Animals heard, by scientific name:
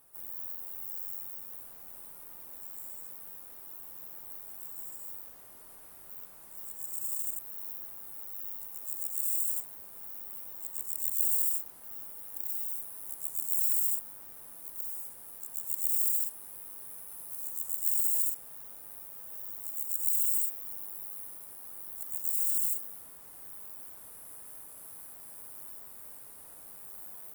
Chorthippus dorsatus